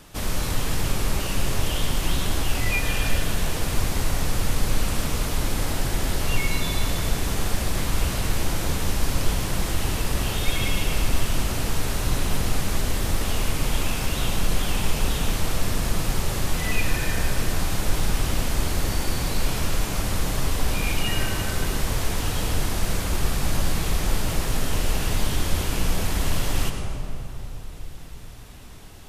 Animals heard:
Black-throated Green Warbler, Scarlet Tanager, Wood Thrush